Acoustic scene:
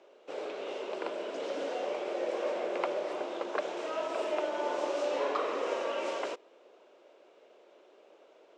crowded indoor